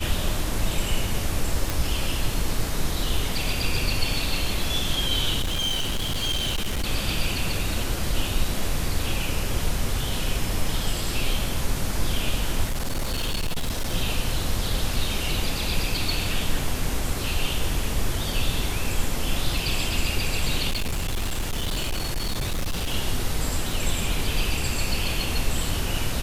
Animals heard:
American Robin, Black-throated Green Warbler, Blue Jay, Red-eyed Vireo, Rose-breasted Grosbeak